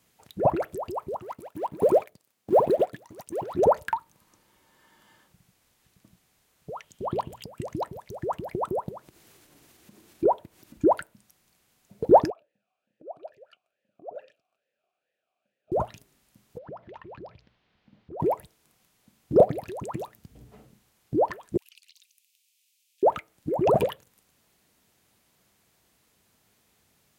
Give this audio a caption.
Recorded with Rode VideomicNTG. Raw so you can edit as you please. Me using a large tube to create bubbles in a sink.